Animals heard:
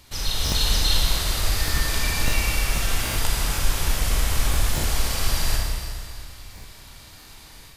Black-throated Green Warbler, Dark-eyed Junco, Hermit Thrush, Ovenbird